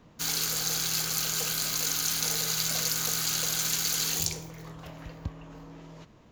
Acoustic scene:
restroom